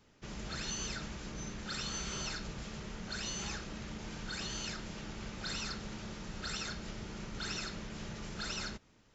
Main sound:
slide rail